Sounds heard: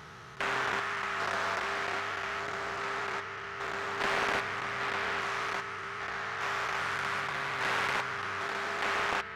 clock, mechanisms